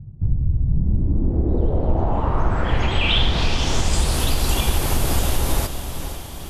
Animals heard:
Blackburnian Warbler, Red-eyed Vireo